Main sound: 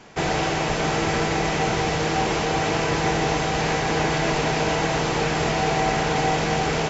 fan